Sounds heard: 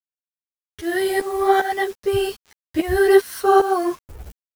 female singing, human voice, singing